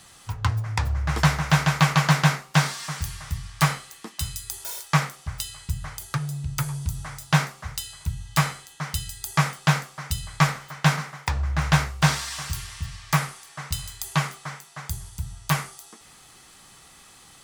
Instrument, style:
drum kit, latin